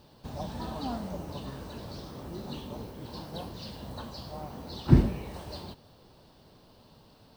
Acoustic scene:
park